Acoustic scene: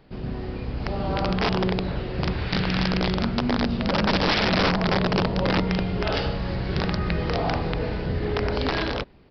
restaurant